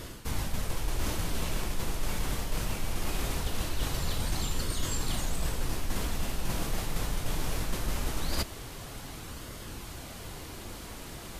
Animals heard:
Blackburnian Warbler, Eastern Wood pewee, Ovenbird